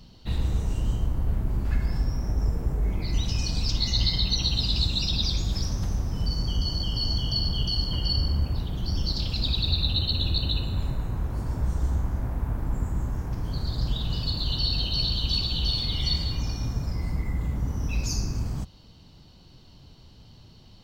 Pretty nondescript recording of a Black Redstart.
spring, blackstart, field-recording, bird